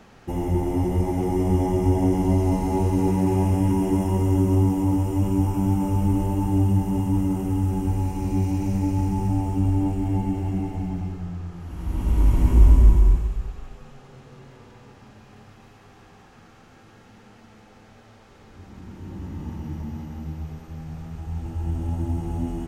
Ghost Activity 2
Ghostly moans.
Hunting trolls since 2016!
BTC: 36C8sWgTMU9x1HA4kFxYouK4uST7C2seBB
BAT: 0x45FC0Bb9Ca1a2DA39b127745924B961E831de2b1
LBC: bZ82217mTcDtXZm7SF7QsnSVWG9L87vo23
creepy, ghost, halloween, haunted, phantom, scary, spectre, spooky